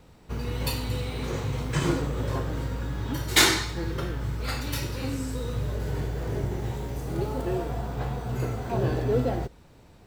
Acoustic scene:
restaurant